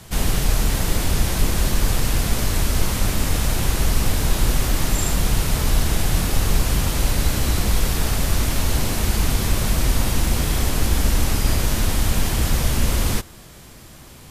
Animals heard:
Brown Creeper